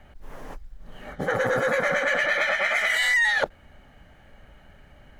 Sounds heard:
livestock and farm animals and working animals, animal